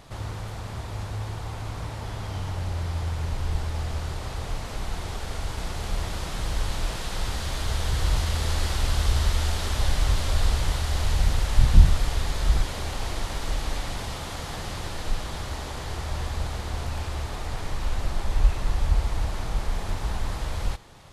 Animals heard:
Blue Jay